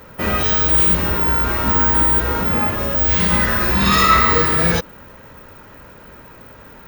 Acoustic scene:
restaurant